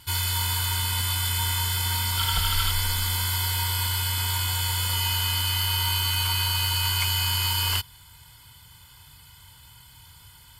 Maxtor DiamondMax D540X - 5400rpm - BB
A Maxtor hard drive manufactured in 2001 close up; spin up and spin down.
(4d040h2)
machine, disk, drive, hard, rattle, maxtor, motor, hdd